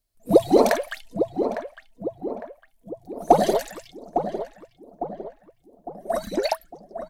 Bubbles Short Bassy Bursts
Short Bass Bubble Burst
Bubble, Short, Burst